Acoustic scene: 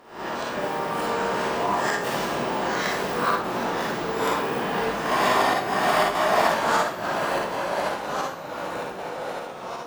cafe